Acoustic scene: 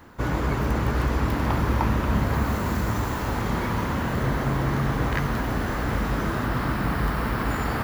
street